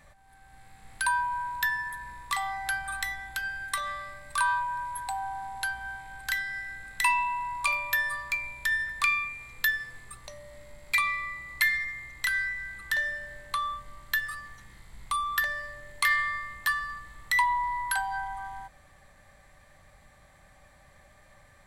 Music Box phrase
This is a small phrase from a wind-up music box that's been in my family for decades. It's over 50 years' old, probably much older. Unfortunately, I have no idea what the melody is or who wrote it. All I know is that the mechanism is made in Switzerland.